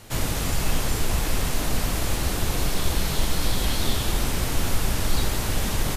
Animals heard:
Blackburnian Warbler, Ovenbird, Red-eyed Vireo